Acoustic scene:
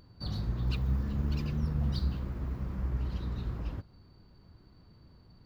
park